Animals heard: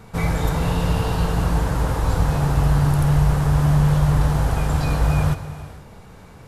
Red-winged Blackbird, Tufted Titmouse